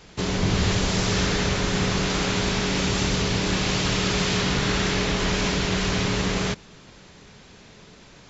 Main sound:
pump